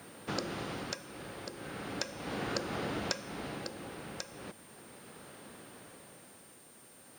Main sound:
valve